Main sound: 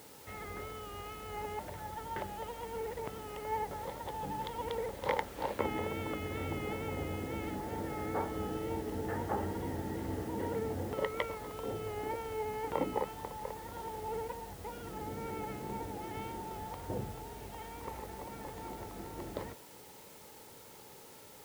mosquito